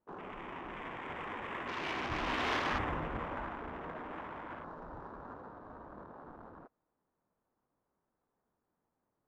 0403181100 due camion e un trolley
18 mar 2004 11:00 - Walking in via del proconsolo (street in the centre of Florence, Italy).